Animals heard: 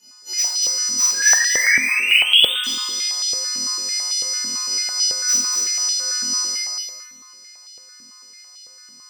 Hauxwell's Thrush, White-throated Toucan